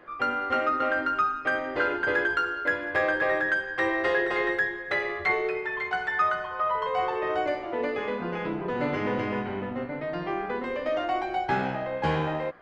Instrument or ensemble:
solo piano